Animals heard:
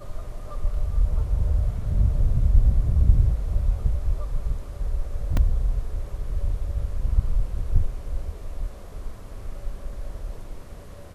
Canada Goose